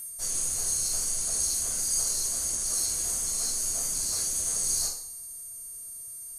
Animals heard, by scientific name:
Boana faber